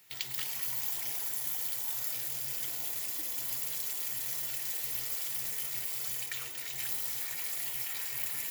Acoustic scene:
restroom